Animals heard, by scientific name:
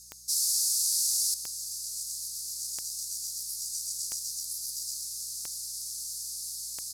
Stenobothrus fischeri